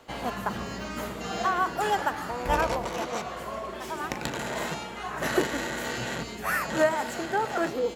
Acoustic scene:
cafe